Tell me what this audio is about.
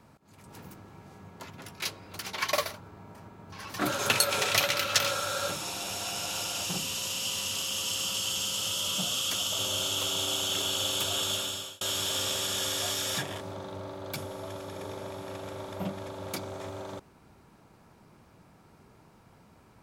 Paid Coffee machine 2
Getting a cup of coffe from a paid coffe machine.
coffee, coin, cups, hydraulics, insert, machine, paid